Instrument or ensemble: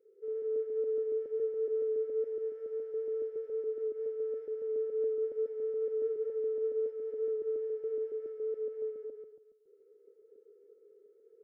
ocarina